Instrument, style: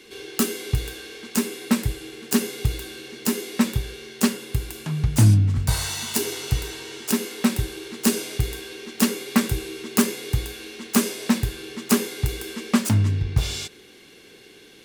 drum kit, rock